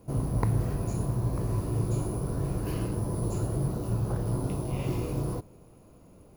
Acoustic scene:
elevator